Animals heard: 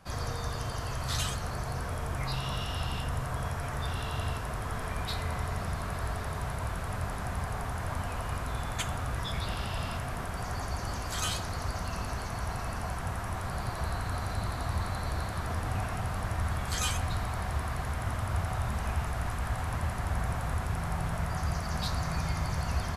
Common Grackle, Red-winged Blackbird, Swamp Sparrow